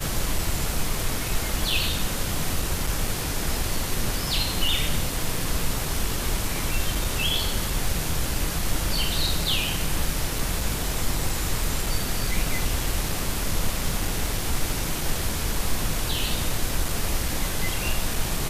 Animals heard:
Black-throated Green Warbler, Blackburnian Warbler, Blue-headed Vireo, Swainson's Thrush